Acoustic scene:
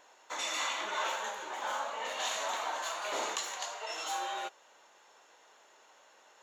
restaurant